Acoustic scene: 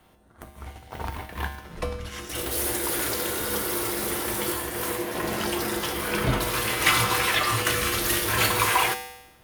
kitchen